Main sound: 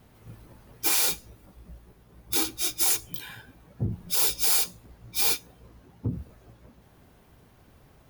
sniff